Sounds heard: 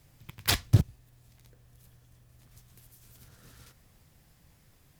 tearing